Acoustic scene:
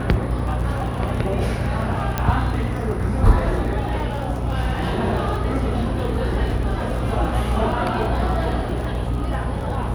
cafe